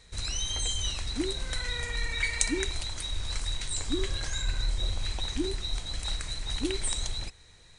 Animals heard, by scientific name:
Adenomera diptyx, Leptodactylus labyrinthicus, Physalaemus albonotatus